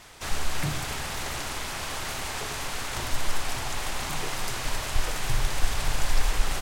A storm with several instances of rain.
rain, storm